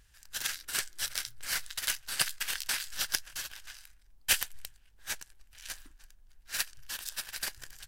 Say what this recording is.
Foley footsteps on gravel/small pebbles for a beach. Walking, running, and sitting gently and hard - originally being used for an audio drama podcast.
This is a completely raw recording, so have kept in 'silence' for you to clean how you prefer, depending if you're doing anything to the pitch.
Recorded on a Se Electronics X1 large condenser mic.
I've benefitted hugely from people's files here, so if this is helpful for anyone, that's brilliant.
crunch, walking, walk, pebble-beach, gravel, beach, footsteps, foley